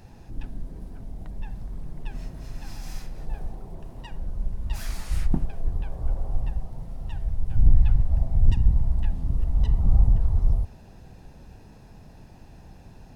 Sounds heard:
wind, bird, wild animals, animal